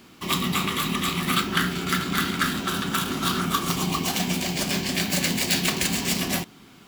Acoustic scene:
restroom